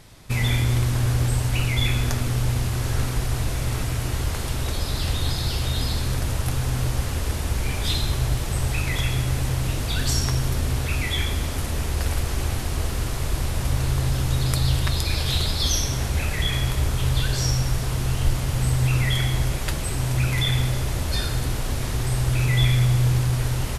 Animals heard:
Common Yellowthroat, Gray Catbird